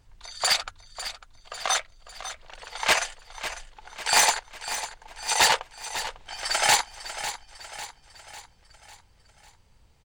Shuffling gear or armor.
Armor, gear, shuffling